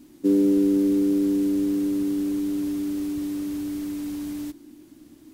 Tape El Guitar 18
Lo-fi tape samples at your disposal.
collab-2, el, guitar, Jordan-Mills, lo-fi, lofi, mojomills, tape, vintage